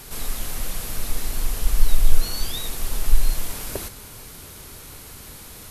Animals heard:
Eurasian Skylark, Hawaii Amakihi